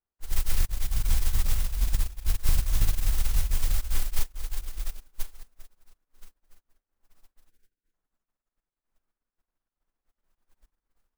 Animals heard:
Black-throated Green Warbler, Blackburnian Warbler